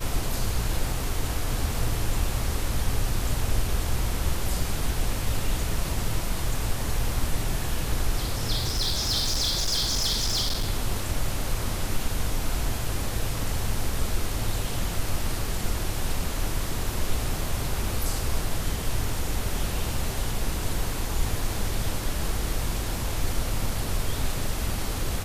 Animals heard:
Ovenbird